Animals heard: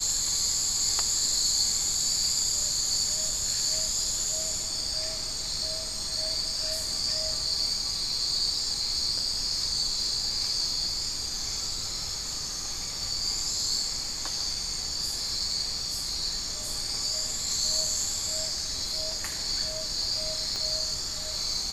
Amazonian Pygmy-Owl, Tawny-bellied Screech-Owl, unidentified bird